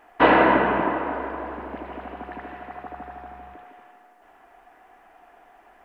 Acid one-shot created by remixing the sounds of
acid one-shot tb 303 synth